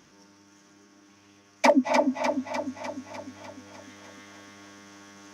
An experimental sound I did while messing with Audacity. Just like I did in that end sound, I just used my table to do the sound, but instead of pounding, I tapped it (man, my table is kinda useful for SFX. XD)
And after that, I added the vocoder, some reverb, and the echo effect then viola! This effect was born!